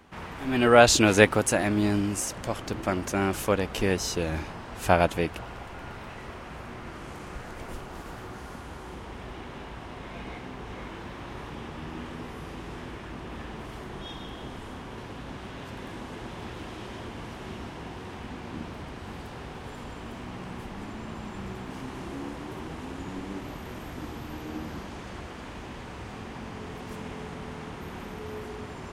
AMB PARIS Porte de Pantin vor Kirche
Ambience, Pantin, Paris, Street